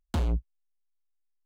Distorted kick created with F.L. Studio. Blood Overdrive, Parametric EQ, Stereo enhancer, and EQUO effects were used.
hardcore, distorted, bass, distortion, techno, synth, kick, drumloop, trance, hard, progression, melody, drum, beat, kickdrum